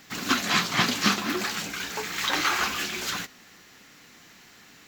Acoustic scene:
kitchen